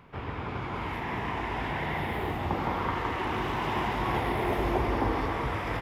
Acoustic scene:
street